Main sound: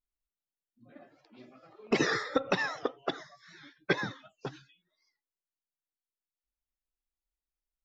cough